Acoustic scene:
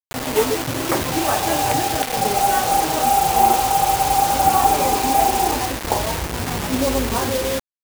cafe